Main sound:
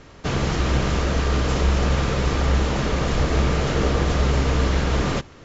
fan